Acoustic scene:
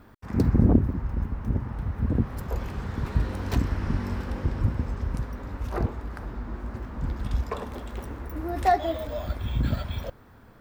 residential area